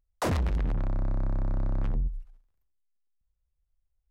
Hardstyke Kick 16
bassdrum, distorted-kick, distrotion, Hardcore, Hardcore-Kick, Hardstyle, Hardstyle-Kick, Kick, layered-kick, Rawstyle, Rawstyle-Kick